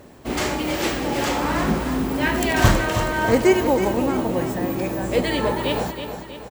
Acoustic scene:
cafe